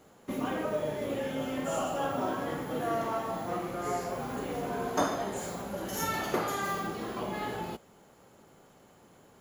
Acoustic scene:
cafe